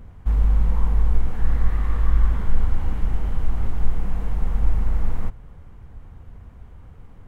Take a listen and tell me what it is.
the road
Somehow this recording reminds me of the start of the binaural radioplay "The Mist". Traffic in a village at night. EM172 microphones into PCM-M10 recorder.
cars, field-recording, nighttime, road, traffic